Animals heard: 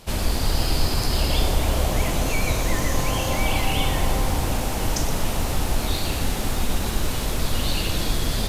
Black-and-white Warbler, Eastern Wood pewee, Ovenbird, Pine Warbler, Red-eyed Vireo, Rose-breasted Grosbeak